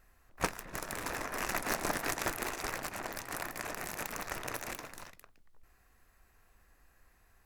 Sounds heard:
crumpling and crinkling